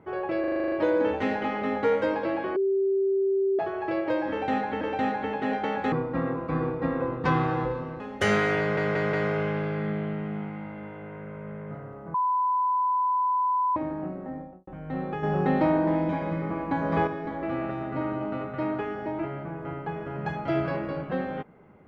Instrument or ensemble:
solo piano